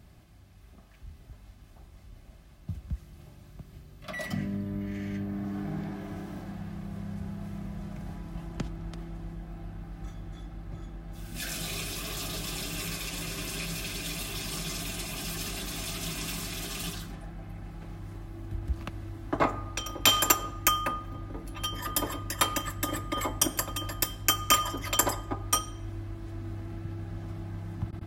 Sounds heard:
cutlery dishes, footsteps, microwave, running water